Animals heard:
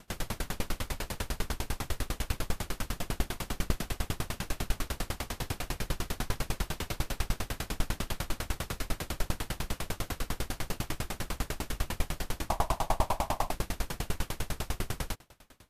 Red-eyed Vireo